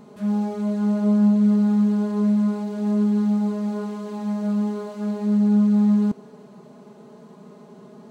07-flutepad TMc
chorused stereo flute pad multisample in 4ths, aimee on flute, josh recording, tom looping / editing / mushing up with softsynth